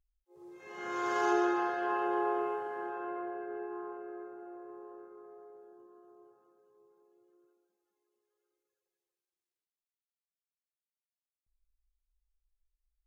Bowed electic guitar - Fm9 chord
Electric guitar played with a violin bow playing a Fm9 chord
spacey, bowed, string, guitar, bow, electric, violin, reverb, orchestral